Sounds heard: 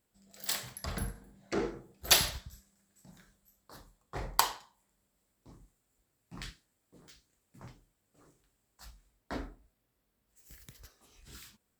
door open close, footsteps, keychain, light switch